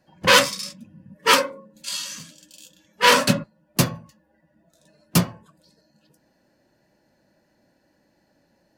heavy squeak
The sound of a mailbox making a screeching noise
door, h4nzoom, at875r, field-recording, mailbox, hinge, outdoors, xlr